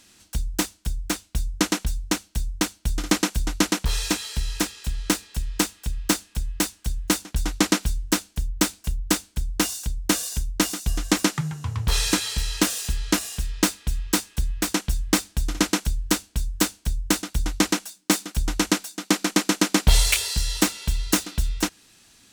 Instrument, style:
drum kit, rock